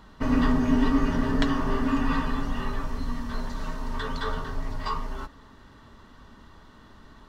A mono field recording of a barbed wire fence on a blustery day. Two cows were jostling by the fence about 50m away, occasionally making contact. Piezo contact mic > Sony PCM M10
metal, contact-mic, steel, boing, twang, wire, rattle